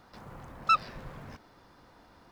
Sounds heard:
fowl, livestock and farm animals and working animals, animal